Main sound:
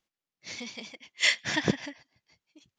laughter